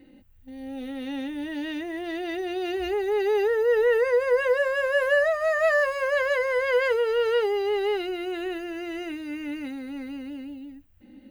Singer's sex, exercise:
female, scales